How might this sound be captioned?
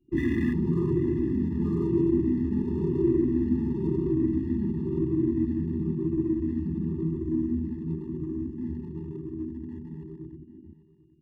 Day 2 2nd July klankbeeld Horror Voice Ambience
Day 2. Deep horror ambience sound created with a deep voice sample. I took this sample by klankbeeld and applied the following effects to it in Audacity:
*tempo change- compressed into 30 seconds
*paulstretch
*pitch change
*reverb
There's some unremovable clipping in a segment of this sound, though with a bit of skill it cud be edited and removed.
This is a part of the 50 users, 50 days series I am running until 19th August- read all about it here.
50-users-50-days, air, ambiance, ambience, ambient, anxious, atmosphere, creepy, dark, deep, drone, evil, grow, horror, landscape, reverb, scary, sinister, spooky, suspense, terrifying, thrill, voice